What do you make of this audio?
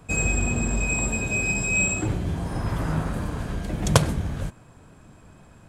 Tube - northern line
Travelling south on northern line. Busy but quiet carriage, can hear announcements about victoria line closures due to person under train.